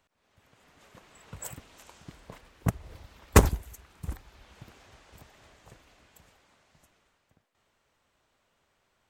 Jumping Over Object While Hiking
Sound of jumping over a log while on a walking track.
Recorded at Springbrook National Park, Queensland using the Zoom H6 Mid-side module.
heavy, foot, footsteps, step, hiking, steps, footstep, ground, walking, walk, feet, landing, jumping